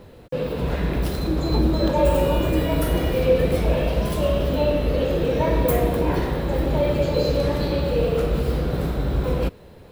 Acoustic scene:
subway station